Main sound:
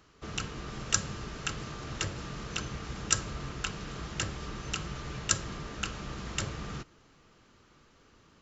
valve